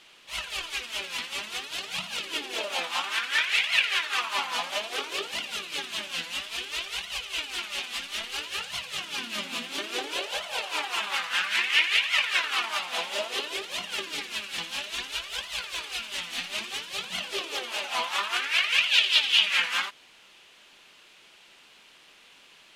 Alien junkyard
A widely panned gritty atmosphere
distorted, panned, metallic, flanged